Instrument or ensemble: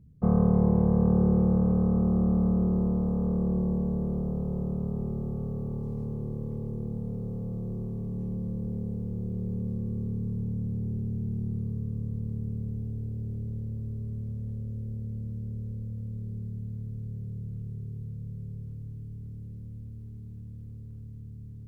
grand piano